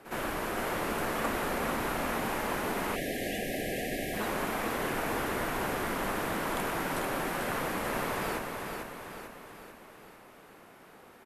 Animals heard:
Hawaii Amakihi